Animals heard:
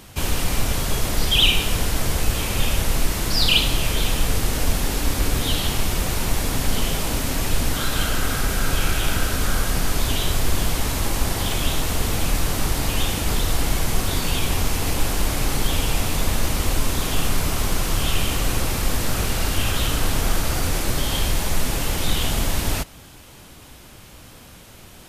American Crow, Hermit Thrush, Red-eyed Vireo